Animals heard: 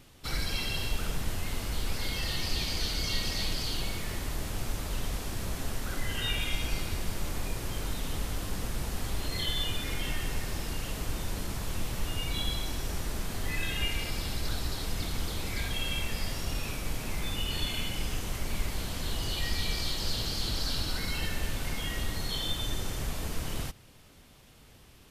American Crow, Hermit Thrush, Ovenbird, Pine Warbler, Rose-breasted Grosbeak, Wood Thrush